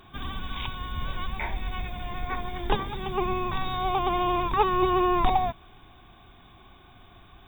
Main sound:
mosquito